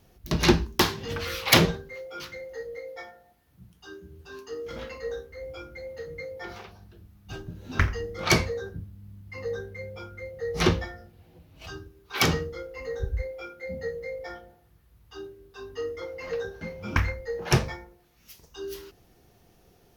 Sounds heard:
door open close, phone ringing